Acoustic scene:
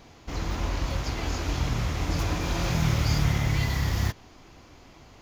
residential area